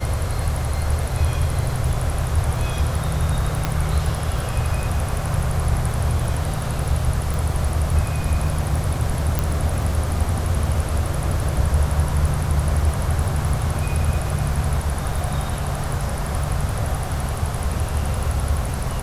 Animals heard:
Blue Jay